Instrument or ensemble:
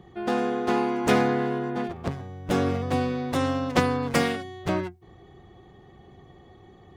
acoustic guitar